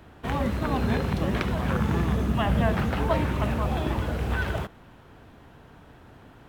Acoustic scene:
park